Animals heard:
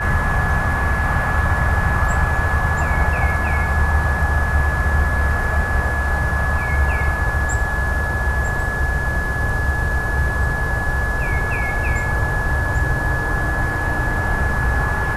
Tufted Titmouse, unidentified bird